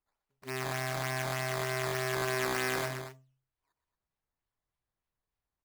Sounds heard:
wind instrument and woodwind instrument, musical instrument, music